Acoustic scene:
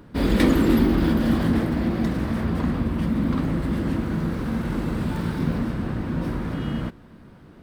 street